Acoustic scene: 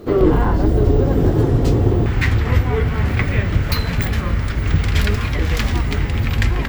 bus